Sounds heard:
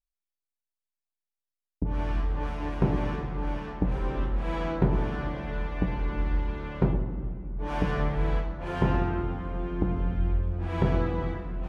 brass instrument, musical instrument, music